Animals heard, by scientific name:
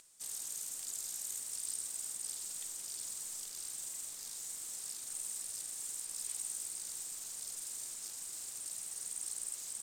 Stauroderus scalaris